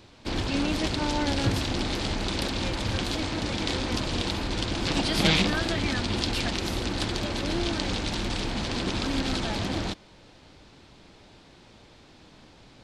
rain on the highway
Memorial Day weekend rain and thunderstorm recordings made with DS-40 and edited in Wavosaur. Driving back from PBI in the rain that interupted my PBI sample pack. It's all connected man... it's freaking me out.
ambience, car, interior, rain, storm, thunder